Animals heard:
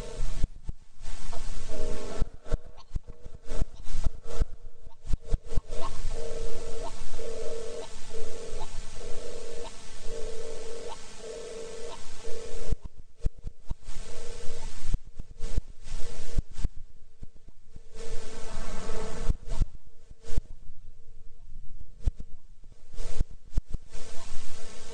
Hawaiian Petrel